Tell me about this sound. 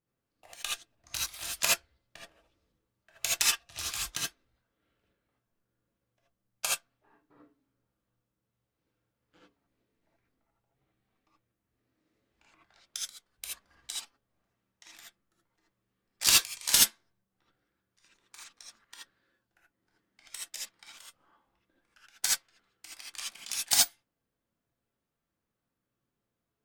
Winchester rifle loading and cocking
Loading and cocking a 22 cal Winchester rifle multiple times